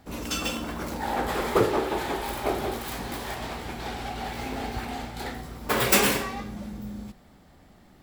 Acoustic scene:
cafe